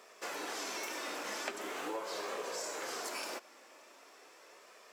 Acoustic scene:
restaurant